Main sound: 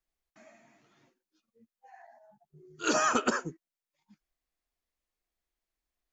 cough